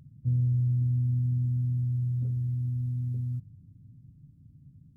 Emin full
Standard open E minor chord. Down strum. If any of these samples have any errors or faults, please tell me.
acoustic, clean, guitar, nylon-guitar, open-chords